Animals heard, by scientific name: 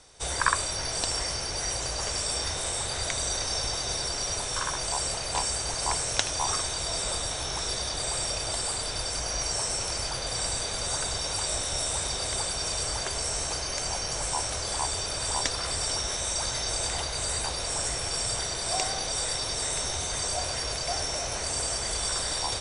Phyllomedusa distincta